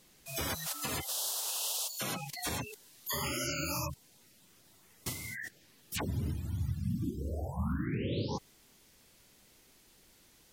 It was a selfie with my cat Alaska, altered in photopaper and p5.